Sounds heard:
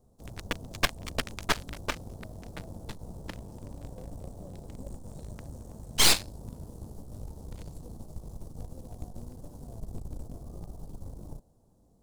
bird, wild animals, animal